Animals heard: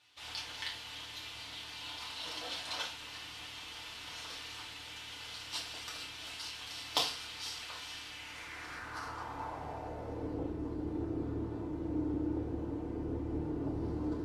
Ovenbird